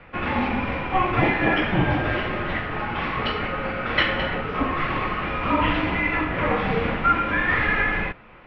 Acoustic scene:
crowded indoor